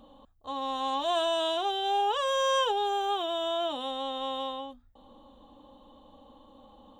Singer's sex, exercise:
female, arpeggios